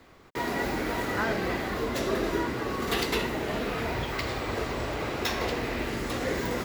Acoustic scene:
crowded indoor